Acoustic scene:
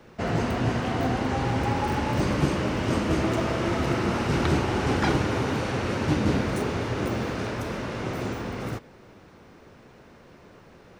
subway station